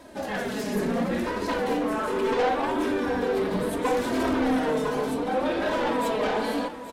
Musicians are preparing for a gig. Everybody plays something else, so the cacophony is extreme. Recorded with Zoom H1.